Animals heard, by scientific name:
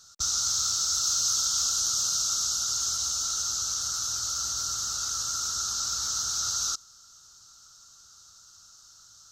Magicicada cassini